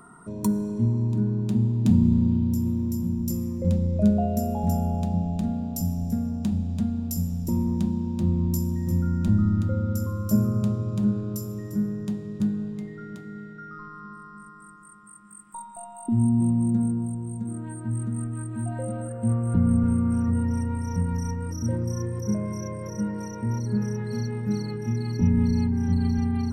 Ethno Ambience
Ethno Ambient Music Background
music, ethno, ambient, atmosphere